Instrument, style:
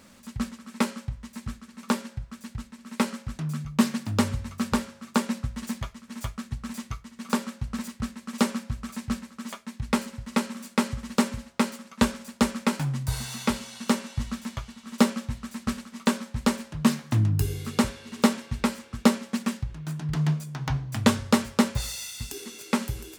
drum kit, latin